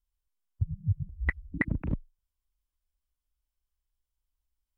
YP 120bpm Plague Beat A09
Add spice to your grooves with some dirty, rhythmic, data noise. 1 bar of 4 beats - recorded dry, for you to add your own delay and other effects.
No. 9 in a set of 12.
glitchcore, data, drums, percussion, 120bpm, 1-bar, dance, glitch, percussive, percs, 120-bpm, urban, uptempo, minimalist, electronic, drum-loop, rhythmic, idm, up-tempo, drum-pattern, beat, digital, loop, 4-beat, minimal, percussion-loop, drum, glitchy, rhythm, noise